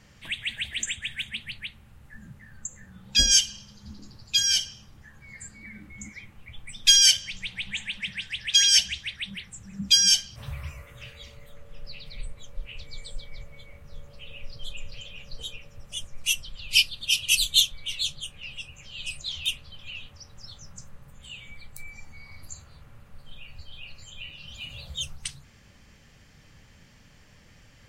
Mid Atlantic US Spring Birds
Variety of East Coast US birds recorded in Spring. Birds at various distances from the mic and a variety of species.
Birds, Birdsong, Environment, Morning, nature